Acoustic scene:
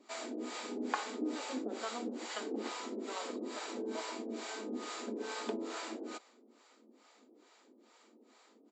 cafe